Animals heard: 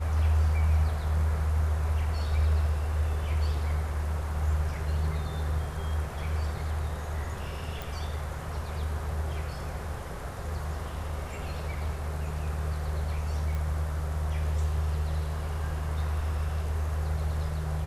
Black-capped Chickadee, Gray Catbird